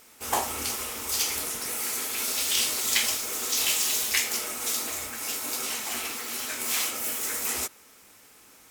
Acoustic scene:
restroom